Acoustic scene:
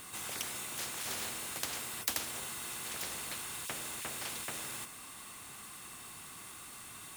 kitchen